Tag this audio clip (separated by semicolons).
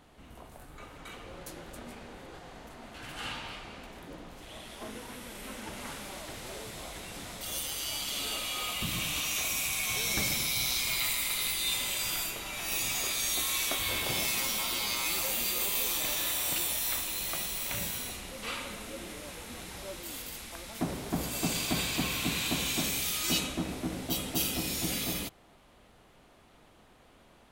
field-recording; construction; seoul; angle-grinder; machine; korea